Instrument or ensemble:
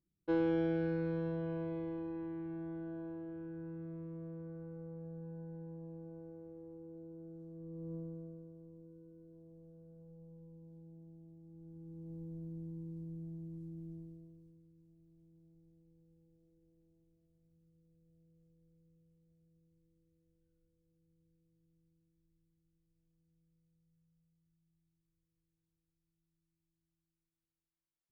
grand piano